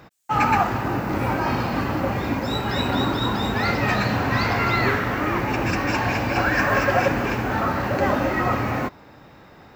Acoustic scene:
park